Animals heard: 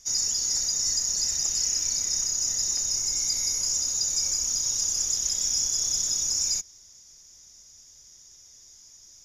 Buff-breasted Wren, Goeldi's Antbird, Hauxwell's Thrush